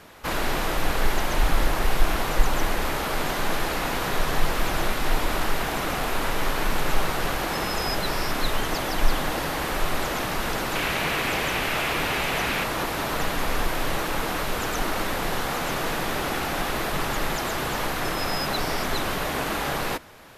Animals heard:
American Pipit, White-crowned Sparrow